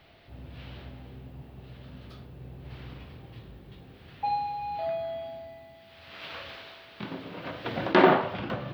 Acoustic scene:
elevator